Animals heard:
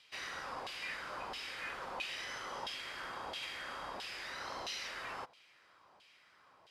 unidentified bird